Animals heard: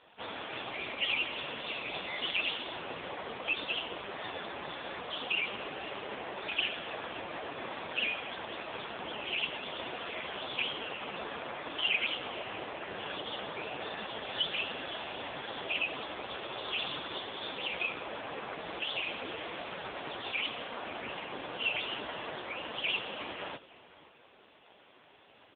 Blue Jay, Chestnut-sided Warbler, Ovenbird, Red-eyed Vireo, Rose-breasted Grosbeak, Veery